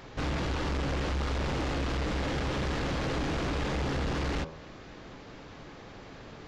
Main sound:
fan